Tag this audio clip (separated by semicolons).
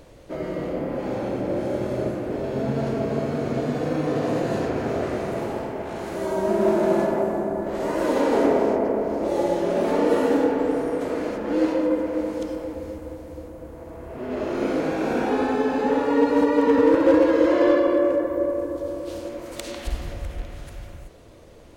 creepy; eerie; ghost; haunted; phantom; reverb; scary; sinister; spectre; spooky; squeak; squeal